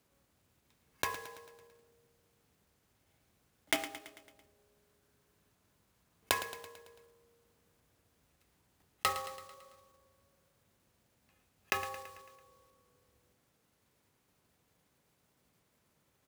bike wstrings
Bicycle spokes used as an instrument
bicycle, bike, spokes, wheel